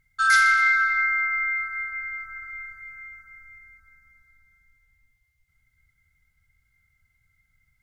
Bright Glockenspiel sound played in a single arpeggio
Glockenspiel, Bells, bright